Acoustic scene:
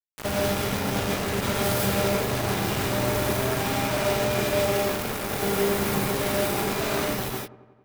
crowded indoor